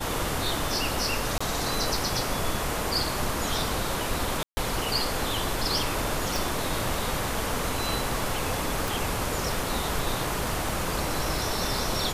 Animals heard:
Dusky Flycatcher, Fox Sparrow, MacGillivray's Warbler, Mountain Chickadee, Western Tanager